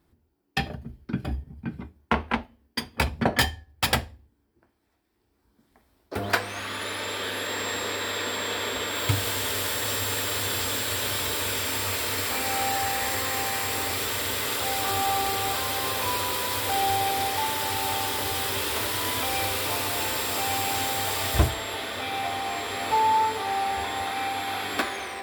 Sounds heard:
cutlery dishes, phone ringing, running water, vacuum cleaner